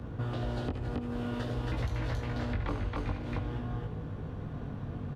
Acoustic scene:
kitchen